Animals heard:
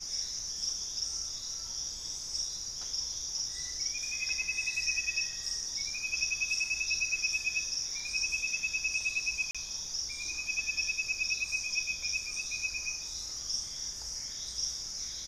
Black-faced Antthrush, Collared Trogon, Gray Antbird, Purple-throated Fruitcrow